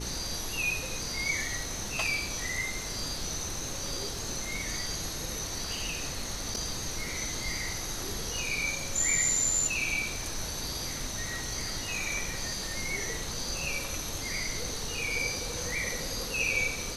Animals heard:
Amazonian Motmot, Black-billed Thrush, Black-faced Antthrush